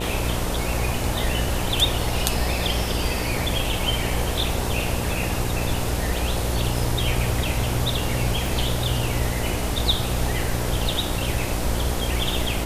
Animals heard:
American Robin, Black-headed Grosbeak, Orange-crowned Warbler